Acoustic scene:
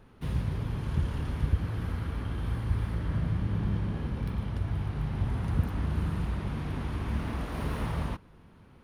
street